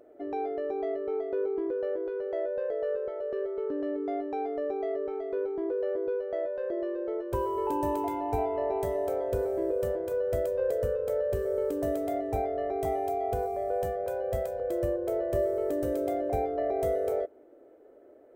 spacesuit tribute
An unfinished electronic musical theme with sci-fi and somewhat funny mood that can be used as a soundtrack or a titles music.